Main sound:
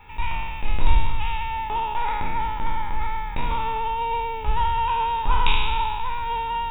mosquito